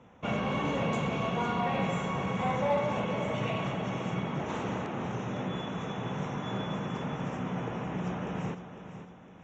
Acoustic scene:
subway station